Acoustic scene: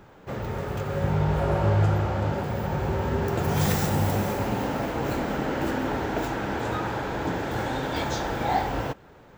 elevator